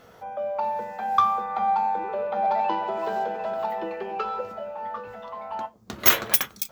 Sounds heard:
cutlery dishes, phone ringing